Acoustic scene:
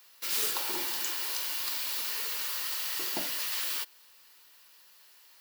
restroom